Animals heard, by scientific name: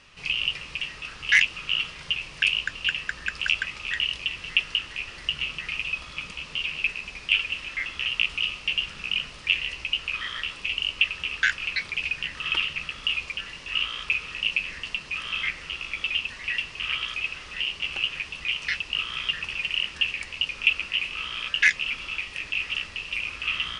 Boana bischoffi, Scinax perereca, Sphaenorhynchus surdus